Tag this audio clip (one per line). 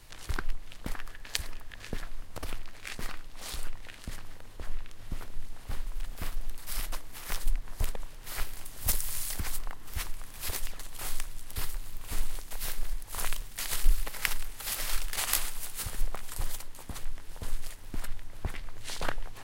walking
ground
footsteps
steps
gravel